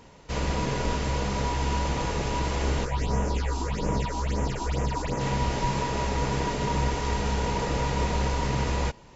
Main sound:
fan